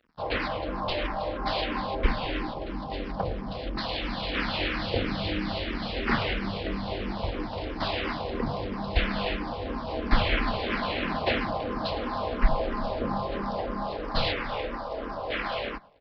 BZH Middle Dub Export
Rhythmic pattern created from sampled and processed extended trumpet techniques. Blowing, valve noise, tapping etc. materials from a larger work called "Break Zero Hue"
The high rain like sound is actually thousands of valve sounds transposed many octaves up.